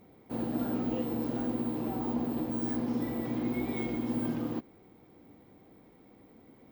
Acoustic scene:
cafe